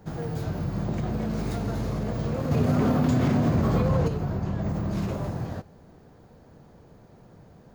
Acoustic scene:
bus